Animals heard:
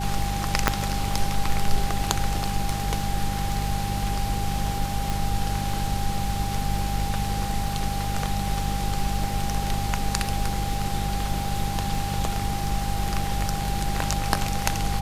Ovenbird